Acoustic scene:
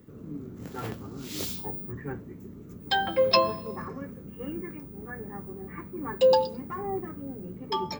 car